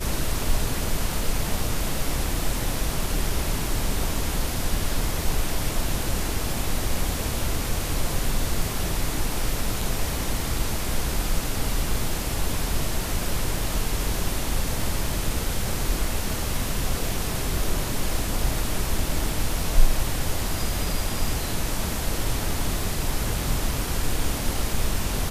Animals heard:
Black-throated Green Warbler